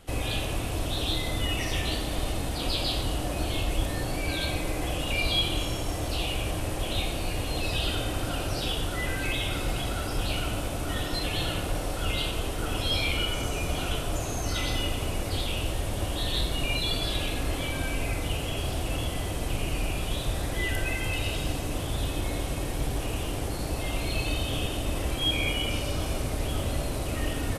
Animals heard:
Red-eyed Vireo, Wood Thrush